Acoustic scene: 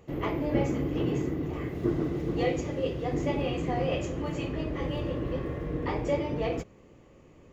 subway